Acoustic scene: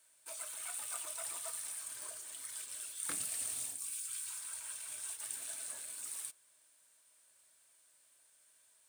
kitchen